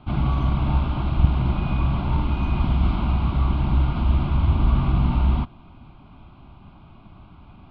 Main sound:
fan